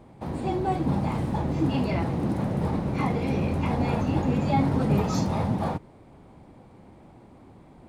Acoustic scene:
bus